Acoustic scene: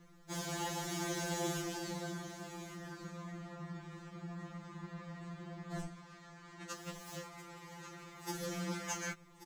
restroom